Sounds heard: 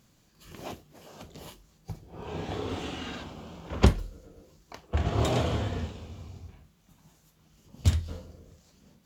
wardrobe drawer open close